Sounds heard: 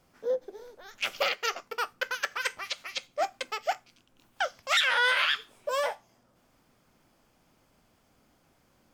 laughter, human voice